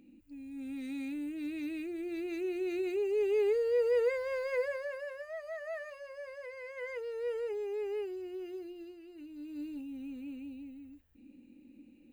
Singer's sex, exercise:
female, scales